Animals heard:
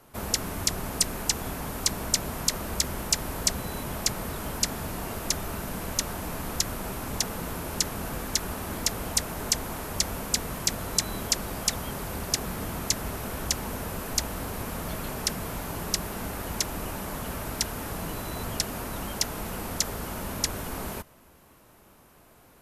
White-crowned Sparrow